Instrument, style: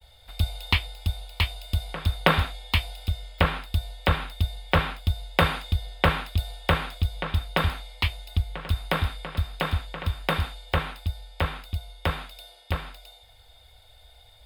drum kit, rock